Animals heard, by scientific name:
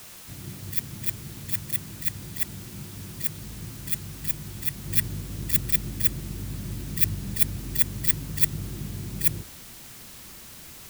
Tessellana orina